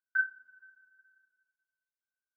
it is a metallic kind of hit from Waldorf blofeld